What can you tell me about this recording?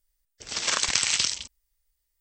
Filthy Sound (e)
Sound of leafs being crushed. Then processed so it sounds filthy and creepy. Recorded with a phone and edited with audacity.